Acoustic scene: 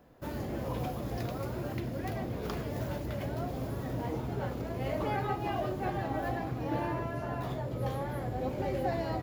crowded indoor